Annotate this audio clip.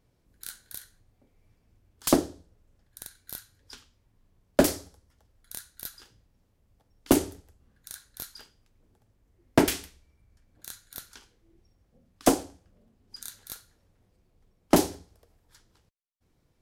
Recharge carabine
Recharging a riffle. Sound made with bike ring.
bike, gun, recharge, Riffle, ring